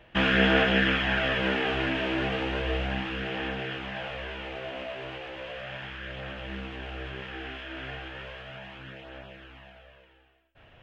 Big full pad sound. Nice filtering. All done on my Virus TI. Sequencing done within Cubase 5, audio editing within Wavelab 6.